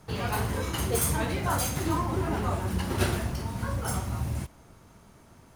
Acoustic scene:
restaurant